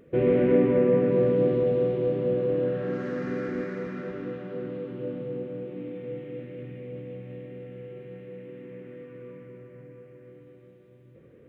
An ambient chord that is long and slowly evolving.
ambient, chord, breathe, tone, synth, sound-design